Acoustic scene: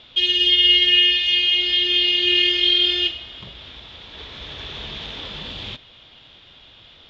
street